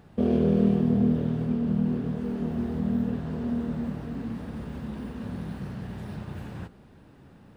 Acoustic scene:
residential area